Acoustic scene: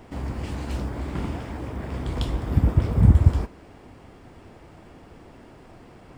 residential area